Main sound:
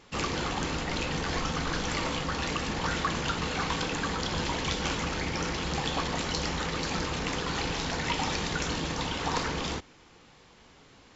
pump